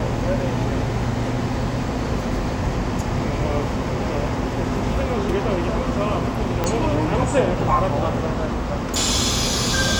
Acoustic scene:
subway